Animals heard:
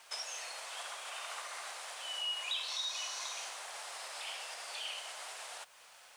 Hermit Thrush, Hermit Warbler, Western Tanager